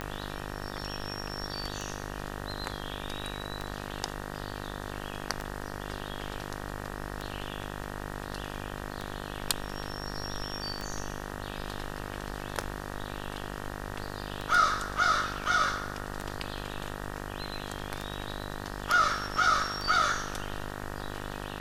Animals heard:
American Crow, Black-throated Green Warbler, Eastern Wood pewee, Red-eyed Vireo